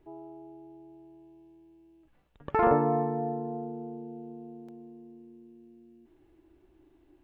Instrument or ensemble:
electric guitar